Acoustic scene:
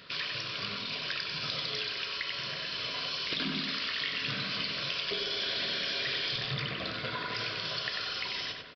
restroom